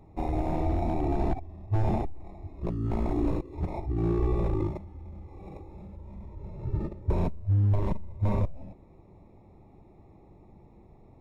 The Complaining Corpse
Played around with some speech samples. Been leery of adding any kind of percussion to things but maybe someone can use a few seconds of this.
haunting, speech, distortion, ghost, disturbing, electronic, incomprehensible, paranormal